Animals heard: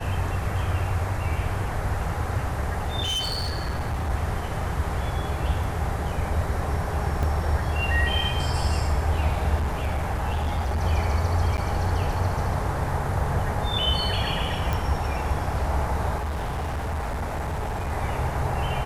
American Robin, Swamp Sparrow, Wood Thrush